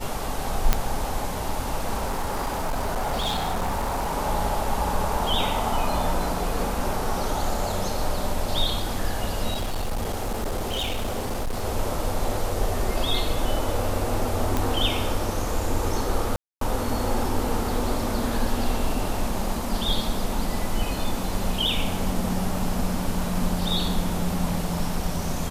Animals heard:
Blue-headed Vireo, Common Yellowthroat, Hermit Thrush, Northern Parula, Red-winged Blackbird